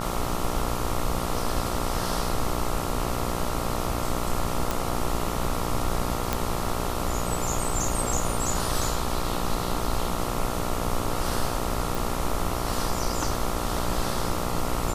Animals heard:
American Redstart, Blackburnian Warbler